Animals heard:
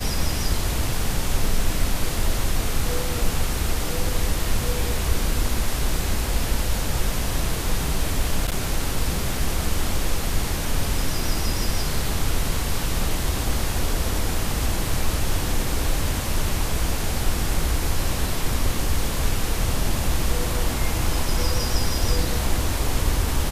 Yellow-rumped Warbler